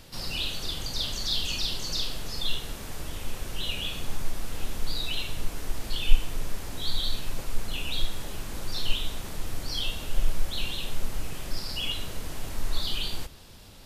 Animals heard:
Ovenbird, Red-eyed Vireo